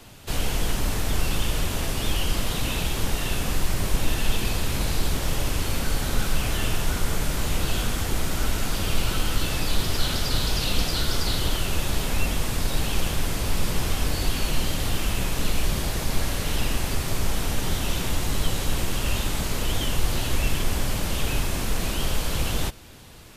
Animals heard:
American Crow, Black-throated Green Warbler, Blue Jay, Ovenbird, Red-eyed Vireo